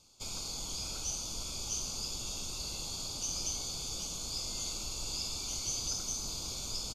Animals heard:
Hauxwell's Thrush, unidentified bird